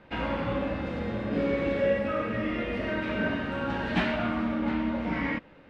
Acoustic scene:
cafe